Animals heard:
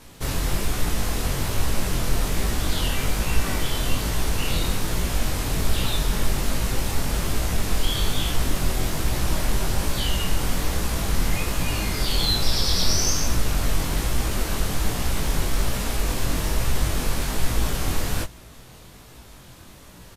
Black-throated Blue Warbler, Blue-headed Vireo, Swainson's Thrush